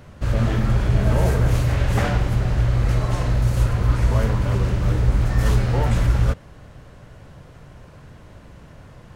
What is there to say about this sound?
Puerto Vallarta4 part1
First half of a binaural field recording of street sounds outside an internet/coffee shop in old town Puerto Vallarta,Mexico. Location is at the intersection of Olas Altas and Basillo Badillo streets. Recorded on a Sony minidisc MZ-N707. Microphone is homemade consisting of Panasonic capsules mounted into headphones.
binaural, city, field-recording, street